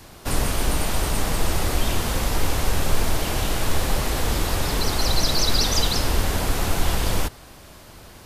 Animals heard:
Veery